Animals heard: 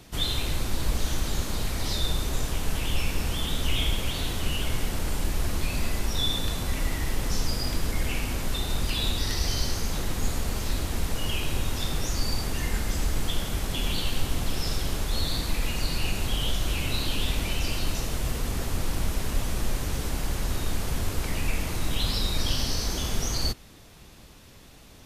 Black-throated Blue Warbler, Red-eyed Vireo, Scarlet Tanager